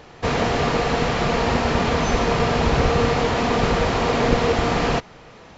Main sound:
fan